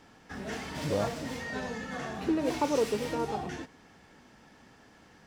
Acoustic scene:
restaurant